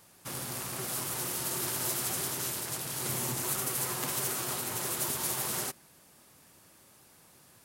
Large Swarm of Buzzing Flies
recorded on a Sony PCM D50
Buzzing, Flies, Large, Swarm